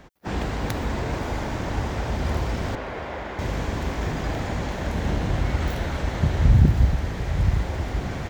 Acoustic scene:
street